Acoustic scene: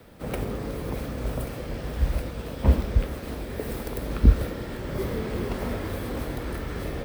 residential area